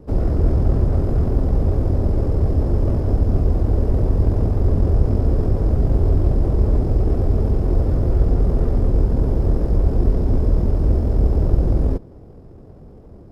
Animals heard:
American Crow